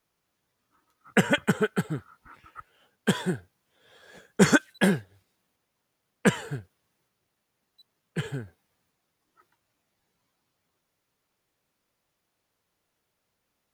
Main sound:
cough